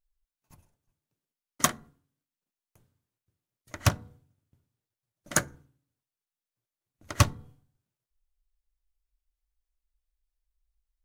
reel to reel tape machine tape speed switch button thuds and clicks
click, machine, reel, speed, switch, thud